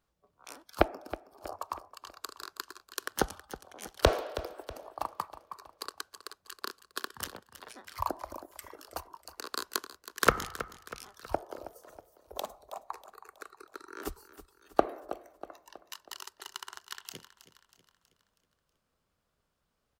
opening closing jewelry ring box eyeglass case
I opened and closed a creaky eyeglass case to approximate a ring box... the actual ring box I found was too quiet & not creaky enough. (I did also uploaded the quieter ring box.) This one is bold & loud!